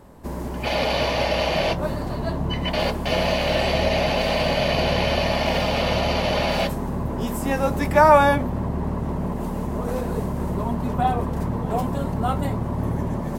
atmos boat
atmos and some conversations on a small boat trip in Antalya Turkey
atmos, boat, radio